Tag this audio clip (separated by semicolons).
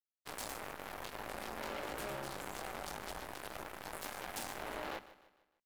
city; din; keyboard; noise; office; roar; rumble; thunder; work